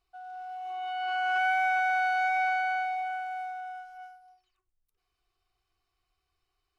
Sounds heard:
wind instrument and woodwind instrument, musical instrument, music